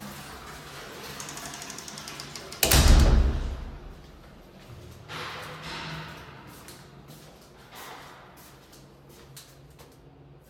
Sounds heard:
door open close, footsteps, toilet flushing